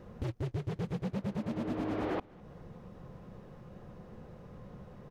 Laser Charge
Sound effect made using Ableton's Operator and Analog synths. Can be sped up or slowed down for variation.
beam, charge, charging, energy, laser, powerup, sci-fi, space, spaceship, weapon